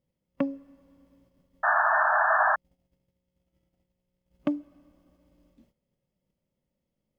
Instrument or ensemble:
electric guitar